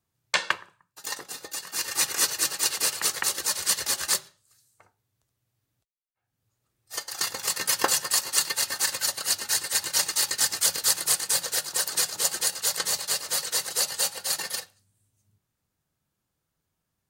Carrot on grater
me grating a carrot on a wooden cutting board with a metallic cheese grater.
Samsung galaxy microphone.